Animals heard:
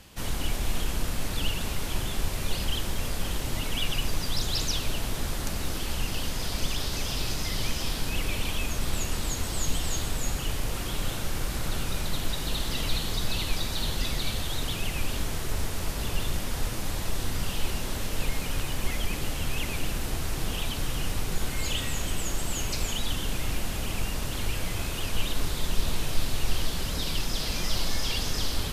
Black-and-white Warbler, Chestnut-sided Warbler, Eastern Chipmunk, Ovenbird, Red-eyed Vireo, Wood Thrush